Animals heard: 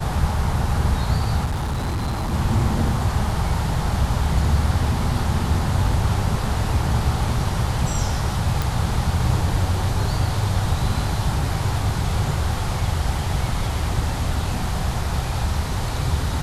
American Robin, Eastern Wood-Pewee